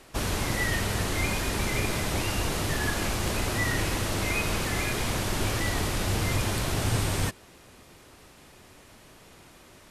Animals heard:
Yellow-backed Oriole